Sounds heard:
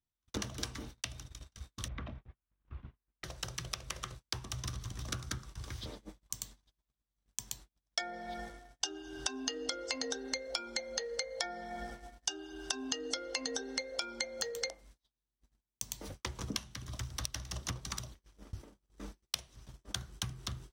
keyboard typing, phone ringing